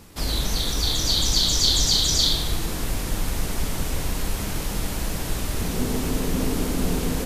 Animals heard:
Black-throated Green Warbler, Ovenbird